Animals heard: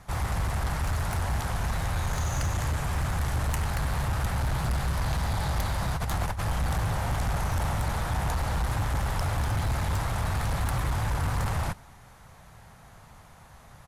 Blue-winged Warbler